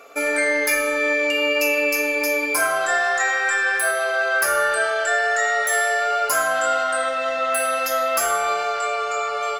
Mysterious World - Glittering Crystals
The ever colder days have inspired me to create this musical mood. You can also imagine the snowy landscape glistening in the moonlight. I composed it in MuseScore.